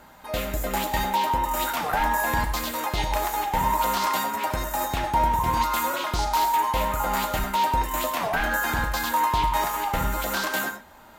8bit 8 bit synth experimental beat glitch